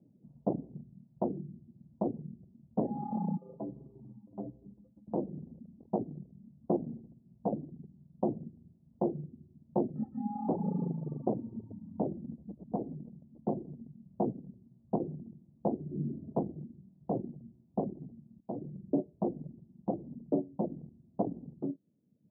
We tried to make the sound like a field recording with simple recorder from the early days of recorders and synths. So, it is meant to sound brutal. Perfection is boring to me.